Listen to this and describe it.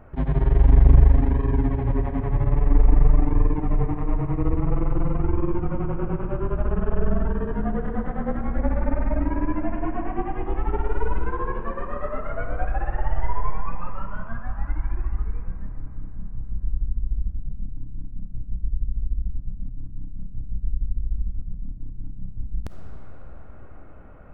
Super processed sounds resembling space vehicles.
vehicle, space, podracer, crazy, sci-fi, electronic, machine